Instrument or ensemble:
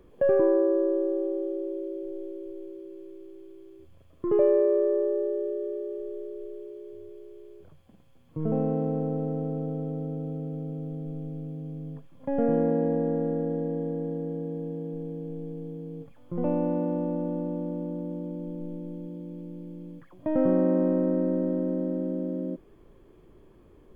electric guitar